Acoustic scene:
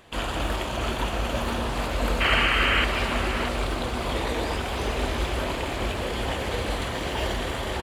park